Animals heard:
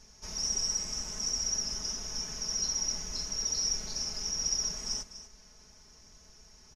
Thrush-like Wren